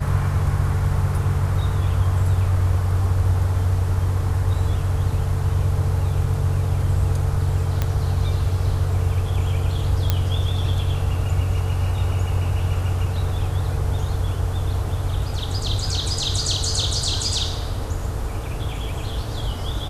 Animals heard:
Northern Cardinal, Northern Flicker, Ovenbird, Purple Finch